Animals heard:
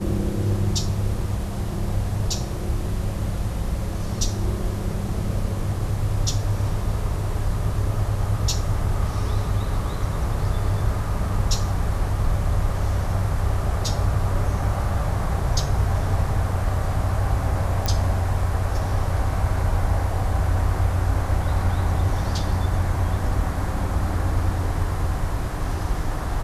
American Goldfinch, Common Yellowthroat